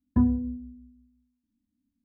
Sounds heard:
bowed string instrument, musical instrument, music